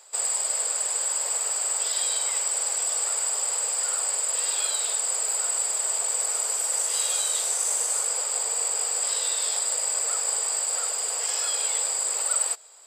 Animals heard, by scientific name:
Neotibicen canicularis